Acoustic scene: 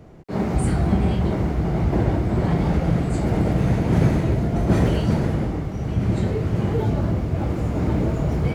subway